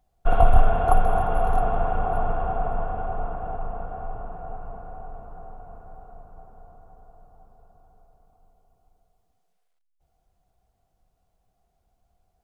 Apocalypse Runner (perc)
NI's Damage kit, and Evolve Mutations sequenced in Maschine with added effects, mainly being pitch env. saturation and reverb.
Action, Apocalypse, Cinematic, Dark, Dramatic, Film, Orchestral, Percussion, Simple